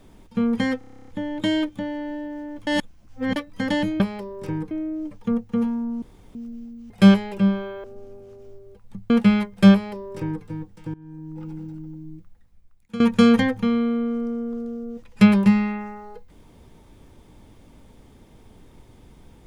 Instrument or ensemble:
acoustic guitar